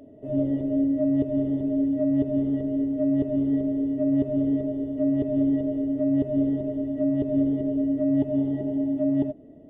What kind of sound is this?
Pondering Something You're Unsure In a Dream
This is a single track of a song I wrote, the feel to it is one of uncertainty. Good for cinema, more serious than frivolous.
anxious, confused, dream, ponder, pondering, uncertain, unsure